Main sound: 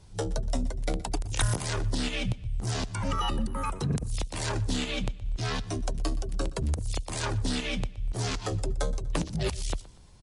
drums